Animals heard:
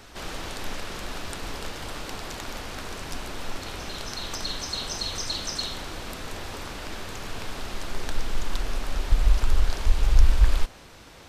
Ovenbird